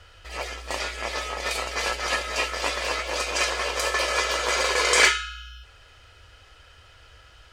Hubcap rolling away from a car crash and rattling and clanging as it comes to rest. Actually, I needed the sound of a hubcap to add to an auto accident crash sfx and recorded this POT LID in my basement using my laptop computer, Audacity, and an inexpensive condenser mic. Hubcap1 is the pot lid rattling around and coming to rest on the cement floor in my basement. (The mic was further away from the POT LID for Hubcap1.)